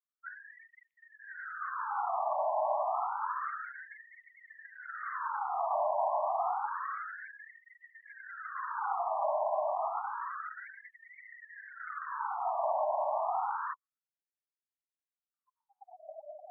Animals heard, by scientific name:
Magicicada cassini